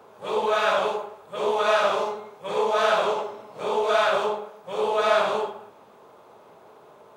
Recoding made in Morocco of a Sufi religious ceremony.